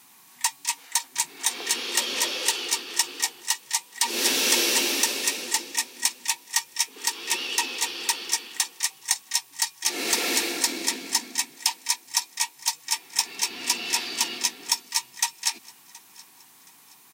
clock ticking + close breathing. Sennheiser MKH 60 + MKH30 into Shure FP24 preamp, Edirol R09 recorder